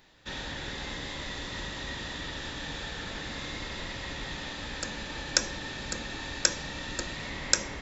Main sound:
valve